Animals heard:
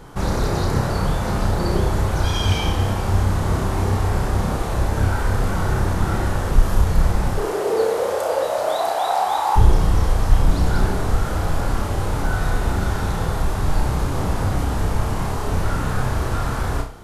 American Crow, American Goldfinch, Blue Jay